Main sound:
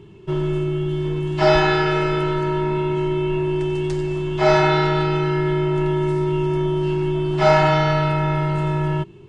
alarm